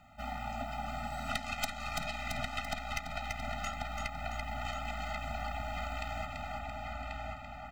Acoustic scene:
elevator